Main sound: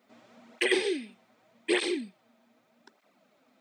throat clearing